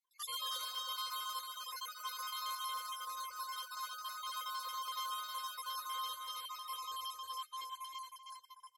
Flute Dizi C all notes + pitched semitones